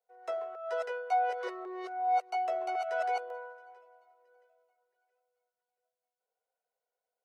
Long Journey Ahead
U Have a long trip ahead for you type sound!
Deep, Far, Walk